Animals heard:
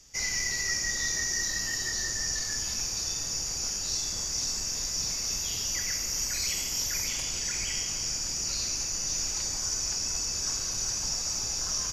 Buff-breasted Wren, Buff-throated Saltator, Gilded Barbet, Mealy Parrot, Rufous-fronted Antthrush